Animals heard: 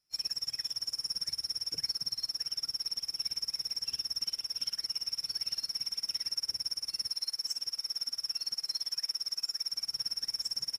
Red-backed Scrub-Robin